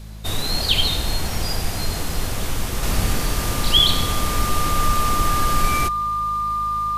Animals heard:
Blue-headed Vireo, Eastern Wood pewee, Hermit Thrush